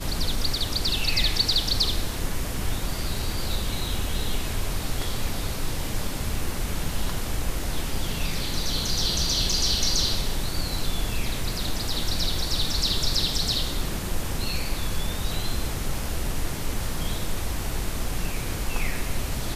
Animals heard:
Eastern Wood pewee, Ovenbird, Veery